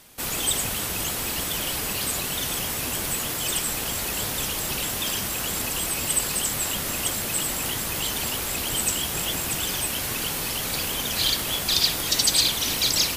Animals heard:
Mouse-colored Penduline-Tit, White-browed Sparrow-Weaver